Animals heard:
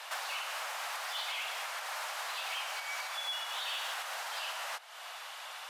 Hermit Thrush, Red-eyed Vireo